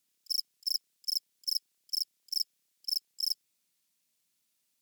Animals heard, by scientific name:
Gryllus campestris